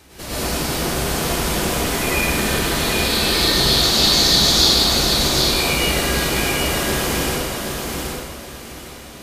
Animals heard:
Ovenbird, Wood Thrush